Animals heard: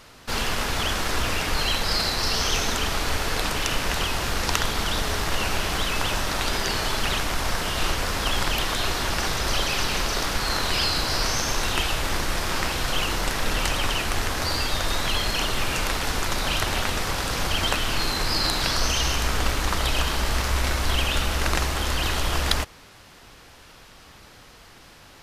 Black-throated Blue Warbler, Eastern Wood pewee, Ovenbird, Red-eyed Vireo